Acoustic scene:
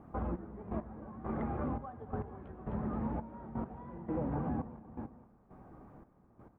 park